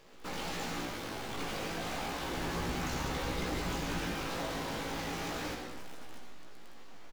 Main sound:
pump